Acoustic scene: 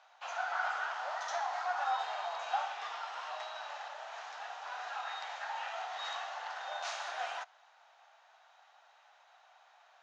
subway station